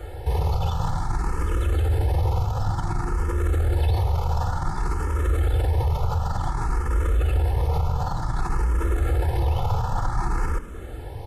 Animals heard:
American Crow, Red-eyed Vireo